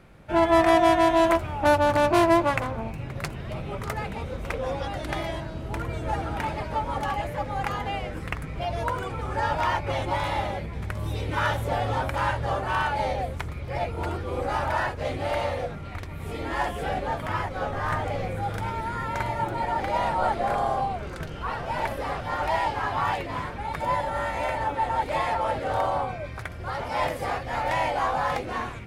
Trombón Homenaje Gabriel Garcia Marquez II
A lot of people singing in the funeral of Gabriel Garcia Marquez, Colombian Writer
Street-music, Funeral, Trumpet, Marquez, colombian, Ambiental, Party, Gabriel, Musician, Trombon, Music, Writer, Garcia